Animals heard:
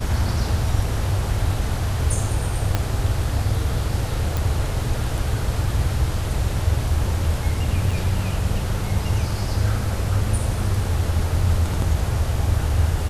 Baltimore Oriole, unidentified bird